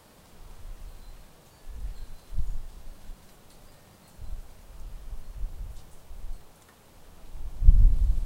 More rain recorded with laptop and a wet USB microphone.